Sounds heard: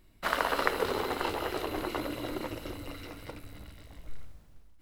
engine